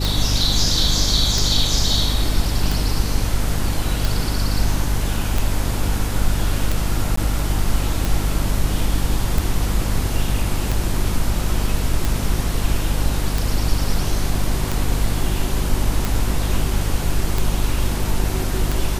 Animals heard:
Black-throated Blue Warbler, Ovenbird